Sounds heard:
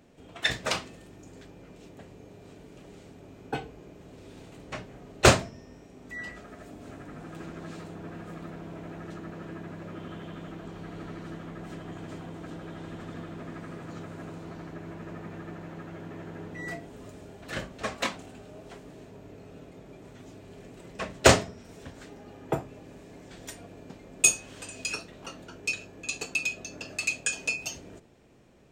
cutlery dishes, microwave, phone ringing